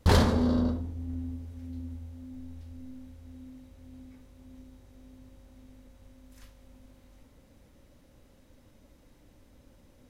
Wok lid on hob 01
Wok lid on top of hob.
Hobs have a metal structure on top of it where the pots and pans stand (don't know the name of it)
Hitting the hob lid made it vibrate in conjunction with this metallic structure producing strange counds.
Mild hit on the lid edge with a plastic utensil.
Recorded with Zoom H1 built in mic.
resonating, wok-lid